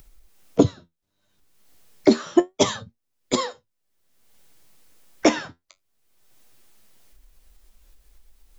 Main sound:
cough